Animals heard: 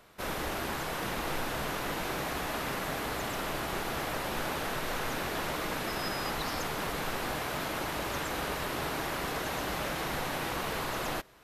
American Pipit, White-crowned Sparrow